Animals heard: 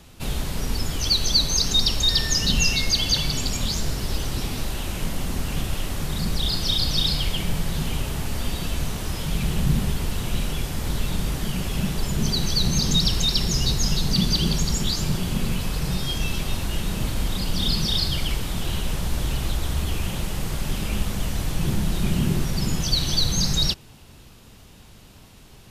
Hermit Thrush, Indigo Bunting, Mourning Warbler, Red-eyed Vireo